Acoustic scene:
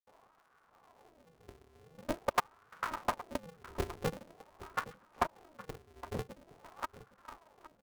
kitchen